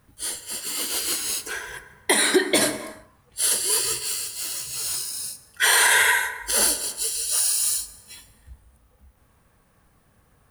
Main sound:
sniff